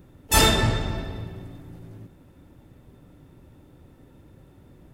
orchestra hit 2
Famous orchestra hit.
Play the sample in different keys and you hear what I mean.
80ies, classic, cmi, eighties, fairlight, hit, music, stab